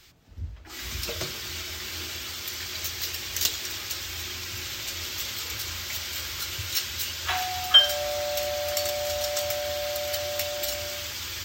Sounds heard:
bell ringing, cutlery dishes, running water